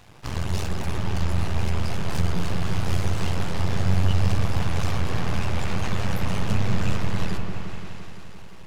Panssarivaunut kadulla / Tanks on the street, tracks creaking
Panssarivaunut ajavat kadulla, telaketjut kitisevät.
Paikka/Place: Suomi / Finland / Hämeenlinna
Aika/Date: 1969
Tanks, Telaketjut, Tracks, Tehosteet, Finland, Suomi, Field-recording, Yle, Soundfx, Finnish-Broadcasting-Company, Yleisradio, Panssarivaunut